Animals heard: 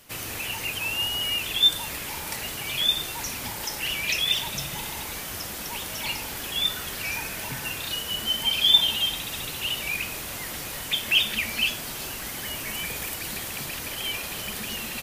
African Thrush, Blue-naped Mousebird, Sulphur-breasted Bushshrike